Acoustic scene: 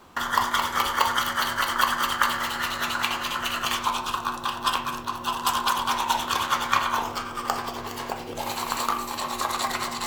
restroom